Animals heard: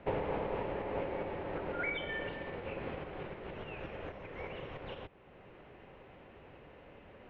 Black-and-white Warbler, Ovenbird, Rose-breasted Grosbeak, Wood Thrush